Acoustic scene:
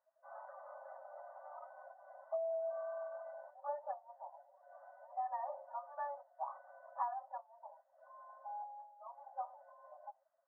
bus